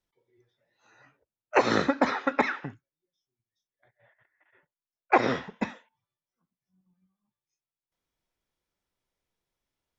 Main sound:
cough